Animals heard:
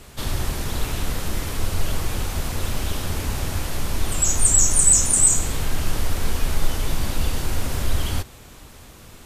Blackburnian Warbler, Broad-winged Hawk, Red-eyed Vireo